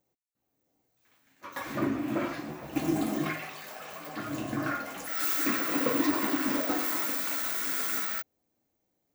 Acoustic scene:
restroom